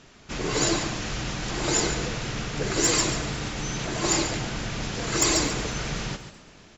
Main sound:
slide rail